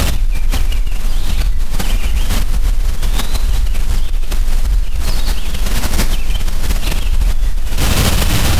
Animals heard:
Eastern Wood pewee, Red-eyed Vireo